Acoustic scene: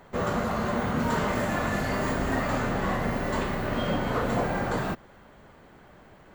cafe